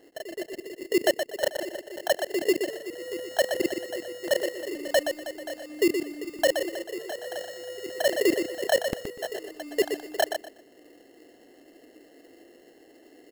NAVY WHISTLE HEAVY SONAR
This is our rendition of heavy sonar looking for that enemy ship in the ocean. We thew in a bowswain's whistle just because that sounds like navy jargon in the mix. The pings are reworked bat chatter.